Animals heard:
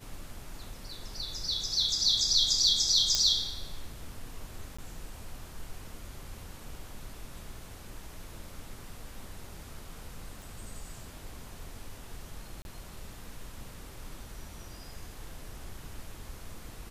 Black-throated Green Warbler, Blackburnian Warbler, Ovenbird